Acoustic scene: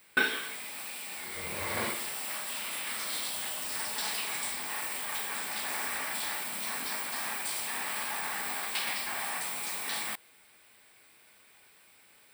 restroom